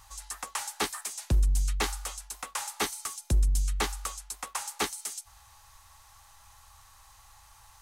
Created in Hydrogen and Korg Microsampler with samples from my personal and original library.Edit on Audacity.
beat, bpm, dance, drums, edm, fills, free, groove, hydrogen, kick, korg, library, loop, pack, pattern, sample